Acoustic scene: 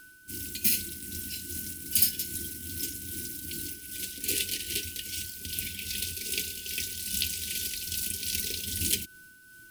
kitchen